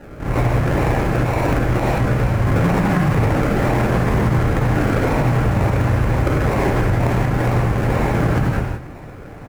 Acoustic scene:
crowded indoor